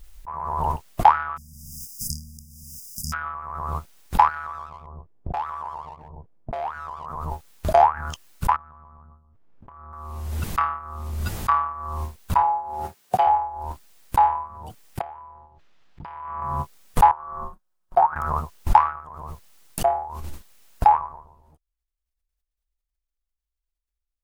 Jaw Harp
Cartoon boing sounds.
Recorded with Zoom H4n
jaw, funny, jew, silly, mouth, bounce, cartoon, twang, boing, harp